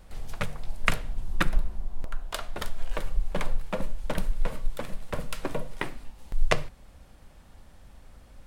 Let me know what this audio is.
Walking stairs with shoes: various speed of walking with heel shoes up and down some wood staris
feet, stairs, walking, staircase